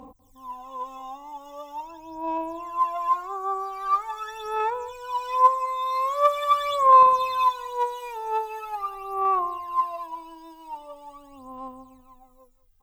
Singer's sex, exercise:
male, scales